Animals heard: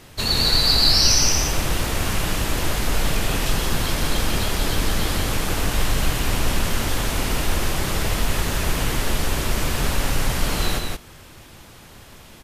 Black-throated Blue Warbler, Ovenbird, Red-eyed Vireo